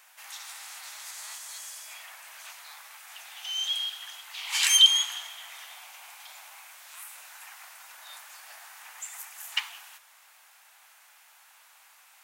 Redwing Blackbird - Miner's Marsh
A close-up field-recording of a red-winged blackbird in Miner's Marsh, Kentville, Nova Scotia. This file has been more heavily post-processed in iZotope RX than I typically do but there was a conversation nearby that spoiled the take. That said, the birdsong is very front and center and easy to extract if necessary.
Post cleanup in iZotope RX 7.